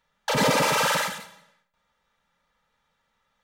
POWERUP!
This sound can for example be used in games, for example when the player picks up a reward or a powerup - you name it!
If you enjoyed the sound, please STAR, COMMENT, SPREAD THE WORD!🗣 It really helps!
/MATRIXXX
pick-up, extra, heal, up, xtra, adventure, powerup, game, extra-life, platformer, rpg, pickup, pick, xtra-life, 1up, Power